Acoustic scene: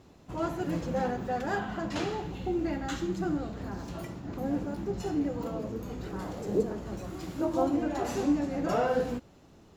restaurant